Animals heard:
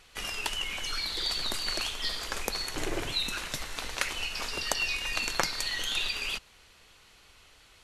Apapane